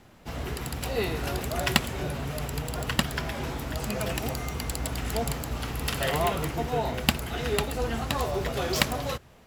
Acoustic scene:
crowded indoor